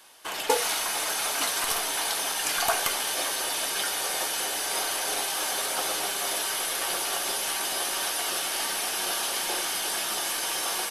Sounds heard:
toilet flush, domestic sounds and home sounds